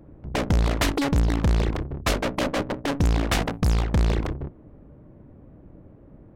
pbriddim mgreel
Formatted for the Make Noise Morphagene.
This reel consists of a spliced drum beat. The final splice is the whole loop without any splices.
Modular drums through Quad Plague Bearer.
morphagene, drum-loop, mgreel